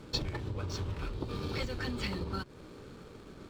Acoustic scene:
car